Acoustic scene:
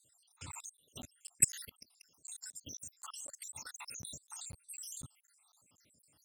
kitchen